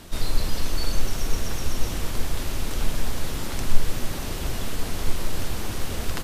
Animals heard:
Winter Wren